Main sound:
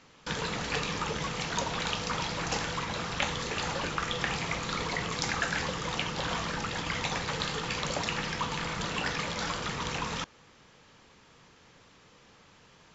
pump